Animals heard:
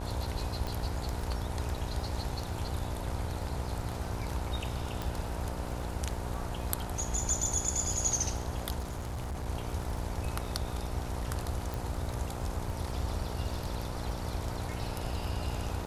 Downy Woodpecker, Northern Cardinal, Red-winged Blackbird, Swamp Sparrow